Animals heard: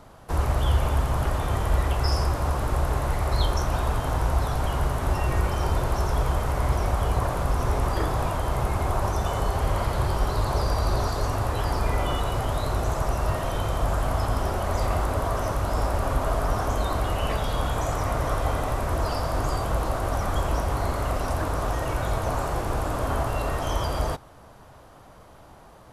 Common Yellowthroat, Eastern Kingbird, Gray Catbird, Wood Thrush, unidentified bird